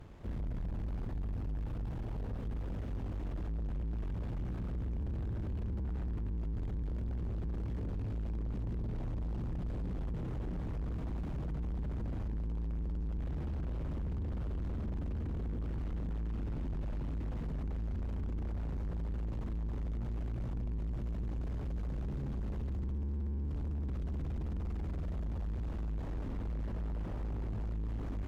Staircase Ambience INT 1st Floor Hum Traffic
This is a recording of the ambience in the staircase of a building in which my studio is located. Very nice hum, some people talking, traffic and background noises.
Indoors, Staircase